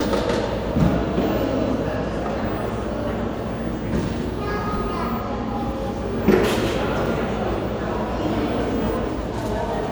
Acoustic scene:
cafe